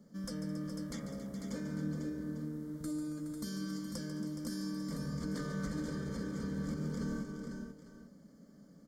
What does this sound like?
Testing the "Aggregate Devices" feature on a Mac. I believe this was recorded with two Logitech USB microphones, though this recording was slightly long ago, so I forgot how it was recorded. Me strumming my guitar. Okay, I admit, this isn't the pure recording. I enchanced the "right" track because it felt too soft. So that's all I processed it (besides a fade in/out). Use it anyway you want, I don't care.